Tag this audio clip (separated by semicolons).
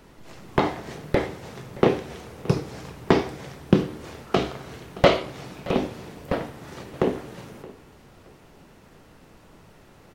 Footsteps; Walk